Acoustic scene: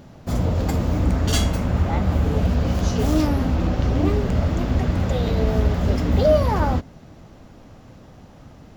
restaurant